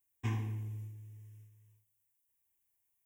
tom classic 2
a dw tom set recorded with a Shure SM57 mic
on WaveLab added 2 harmonic sets 2 time [one harmonic set of two is consisted of one octave up and after 3 ms two octaves up but at a lower volume] are added after 7 ms from the attack maximum peak and again a bit lower after 12 ms from the latter double harmonic.
Very classic tom harmonics for toms. A must have mainstream.
drum, drumkit, tom, tom-tom